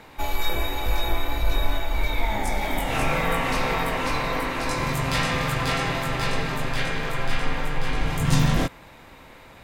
A soundfx I created with Reaktor 5 in Ableton. Sci-Fi meditation for you, enjoy!
delay, fx, atmosphere, effect, future, soundesign, abstract, pad, experimental, deep, sci-fi, sfx, sound-design